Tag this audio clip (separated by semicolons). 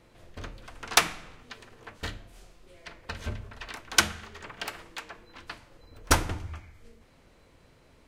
antique; castle; close; door; dungeon; heavy; key; latch; lock; open; turn; unlock; wood